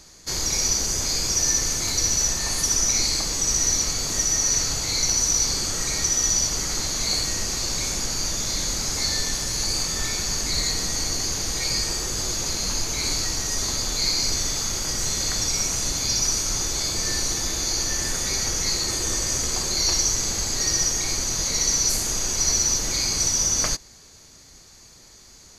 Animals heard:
Little Tinamou